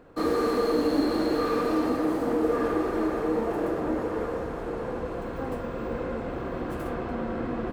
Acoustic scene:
subway